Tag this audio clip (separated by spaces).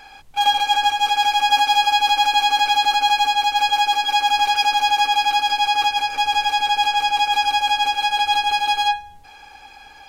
violin tremolo